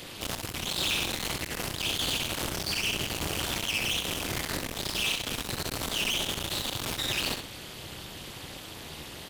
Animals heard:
Eastern Wood pewee, Red-eyed Vireo